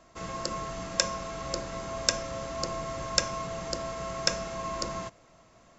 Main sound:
valve